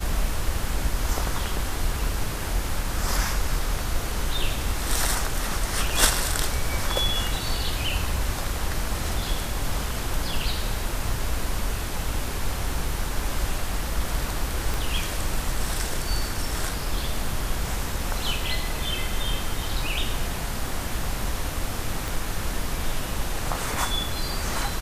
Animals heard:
Hermit Thrush, Red-eyed Vireo